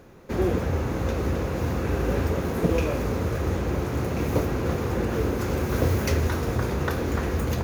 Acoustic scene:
subway